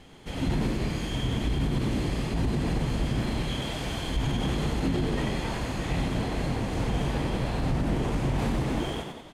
Subway Interior Chatter Amb 03
Subway interior car chatter, operator announcement, reporting misconduct, male voice
NYC, H4n, Zoom, field-recording, subway, MTA